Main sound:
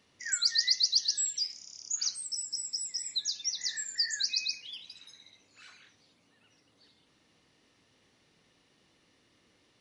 bird chirp